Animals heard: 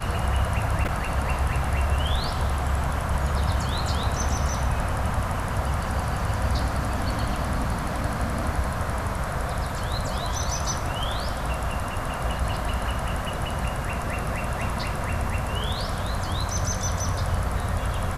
American Goldfinch, Northern Cardinal